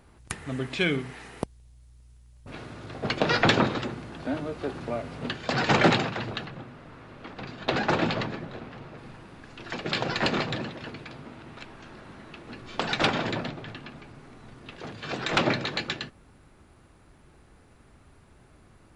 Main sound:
lawn mower